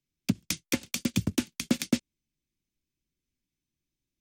Amen 8-bit
I Used some compression and a bit of EQ to make it sound like something you'll hear on a gaming console machine. However, the audio spikes from the High Freq took me a while to cut off. Can't figure out why it does that but in my opinion it still sounds good :)